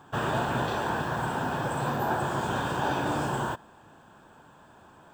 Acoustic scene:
residential area